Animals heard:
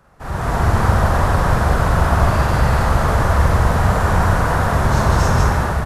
Gray Catbird, unidentified bird